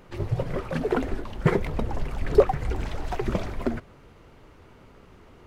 A stereo field-recording of glugging waves on a lake shore.Recorded on the lee side of the lake at the base of a cliff which has an undercut before entering the water. Recorded by traversing out on the cliff, leaning out and hanging by my left fingertips while pointing the recorder at the source. Zoom H2 front on-board mics.